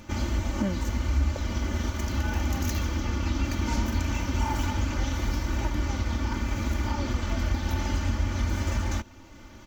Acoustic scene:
park